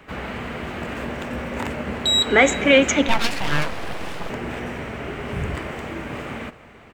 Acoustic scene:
subway station